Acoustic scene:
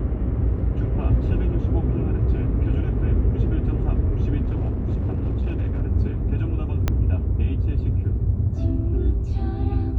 car